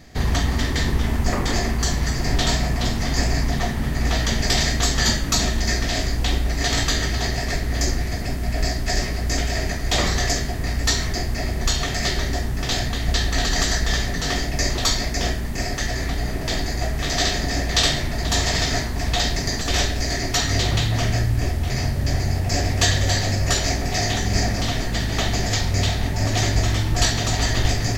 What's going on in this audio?
radiator noise
This was recorded in a small warehouse studio while the radiator was heating up the space. Used a Zoom H2. Very chaotic and noisy; interesting.